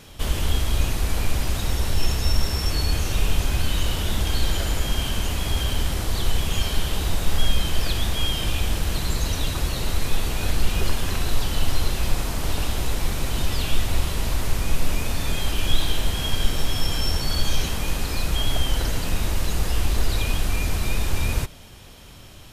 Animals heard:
Black-throated Green Warbler, Blue Jay, Red-eyed Vireo, Tufted Titmouse, Winter Wren